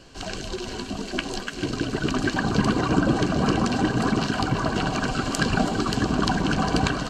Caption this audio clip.
Scuba bubbles
Recorded during one of my scuba diving trips.